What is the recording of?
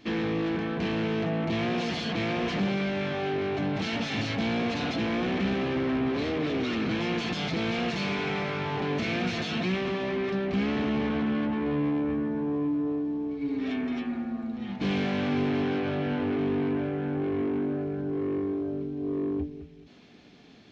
Western-style sliding guitar
Western-style guitar music.
western, experimantal, guitar, instrumental, music, experimental, electric